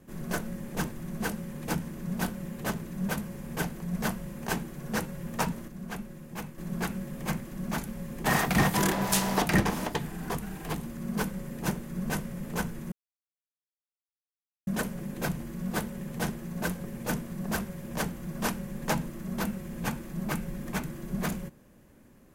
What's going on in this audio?
Inkjet printer: Print multiple pages.